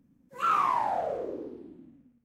Spaceship laser 01
This sound is created from different recording recorded by Sony IC recorder and apply Delay in Audacity:
Delay type: Bouncing ball
Delay level per echo: -1 dB
Delay time: 0,050
Pitch change effect: pitch/tempo
Pitch change per echo: -1,0%
Number of echoes: 30
Games, laser, Space, Spaceship